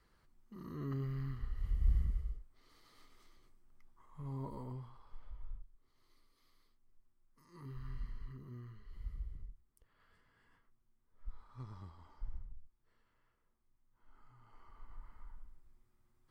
Sensual Breathing
I recorded myself breathing in a... almost sensual way, if you were thinking that. Enjoy! Recorded in Audacity using a Blue Snowball ICE microphone.